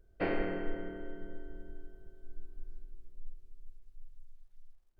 Gate hit while recorded with a piezo / contact microphone